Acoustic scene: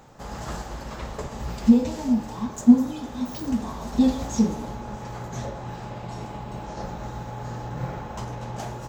elevator